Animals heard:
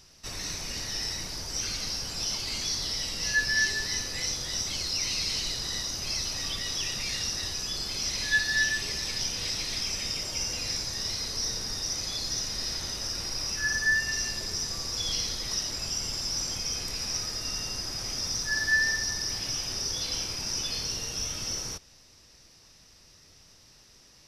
Amazonian Motmot, Black-billed Thrush, Buff-throated Saltator, Dusky-headed Parakeet, Russet-backed Oropendola, Striped Cuckoo, Thrush-like Wren, Undulated Tinamou, White-winged Becard